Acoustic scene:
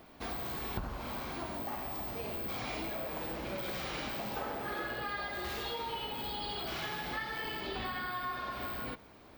cafe